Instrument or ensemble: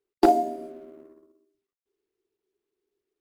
kalimba